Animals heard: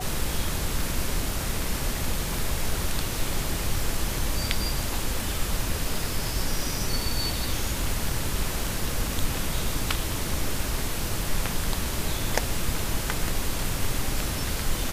Black-throated Green Warbler, Blue-headed Vireo